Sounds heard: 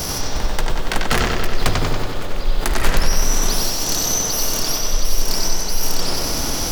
bird, wild animals, animal